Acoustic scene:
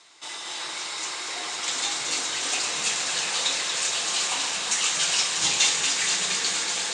restroom